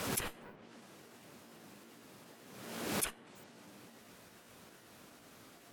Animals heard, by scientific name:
Isophya modestior